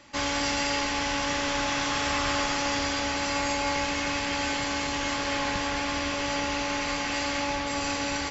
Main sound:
fan